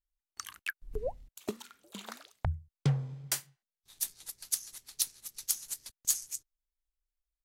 Po-33 Drum Kit Wet
(The Po-33 splits one sound file into a kit of 16 sounds. Hence why a sample pack like this is appreciated)
Hope you enjoy :)
percussion, sampler, samples, sample-pack, 33, wet, po33, Operator, drum, kit, samplepack, water, Teenage-engineering, Pocket, Po-33